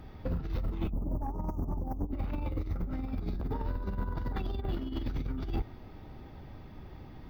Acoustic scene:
car